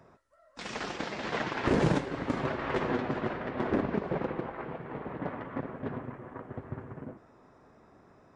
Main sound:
thunder